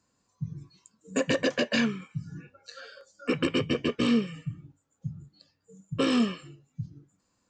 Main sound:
throat clearing